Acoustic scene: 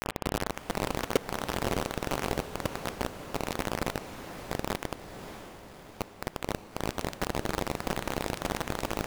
kitchen